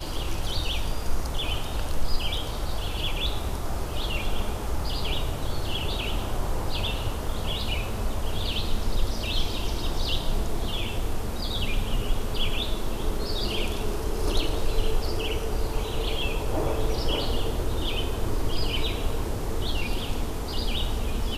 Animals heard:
Ovenbird, Red-eyed Vireo